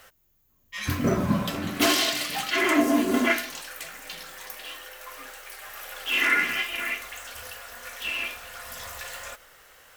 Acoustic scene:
restroom